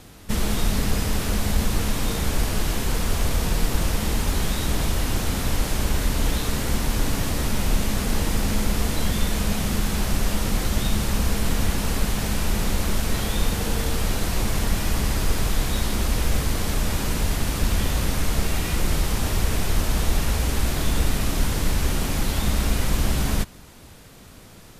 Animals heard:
Yellow-bellied Flycatcher